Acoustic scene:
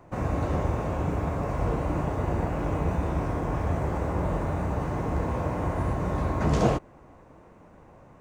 subway